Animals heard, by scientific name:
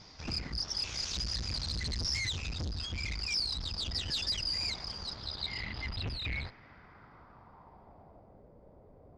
Gryllus campestris